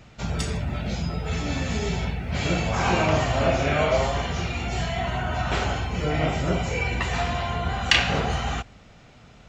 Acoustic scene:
restaurant